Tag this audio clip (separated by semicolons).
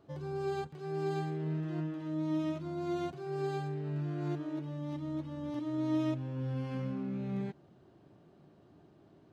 loops; loop; improvised; classical; iceland; 100bpm; gudmundsson; instrumental; music; larus; loopable